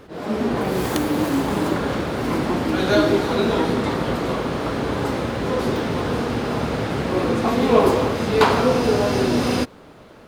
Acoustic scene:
subway station